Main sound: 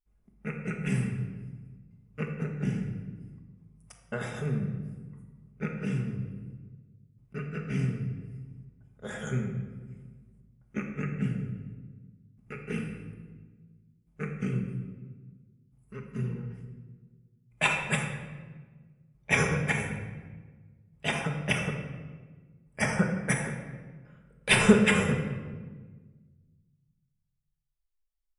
cough